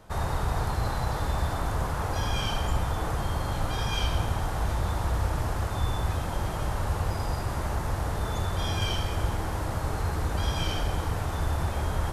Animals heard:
Black-capped Chickadee, Blue Jay, unidentified bird